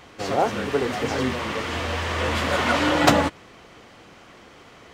RollsRoyce Start
Recorder: Fostex FR-2
Mic: Audio Technica AT-835b (LoCut on)
Mic Position: about 20cm (tip) away from front of motor block
Post-processing: None
The Rolls Royce limousine is a model from about 1930-1940; Since I haven't asked, I don't know the actual model number.
This is a by-chance recording during a short break at a film set - Which is why there are people in the back talking.
Also, I hadn't the time to remove the LoCut.
The motor first starts, then inserts the rear gear and drives slowly backwards (away from mic)